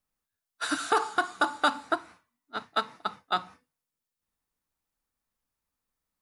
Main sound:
laughter